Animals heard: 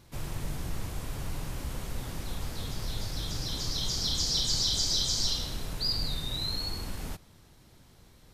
Eastern Wood pewee, Ovenbird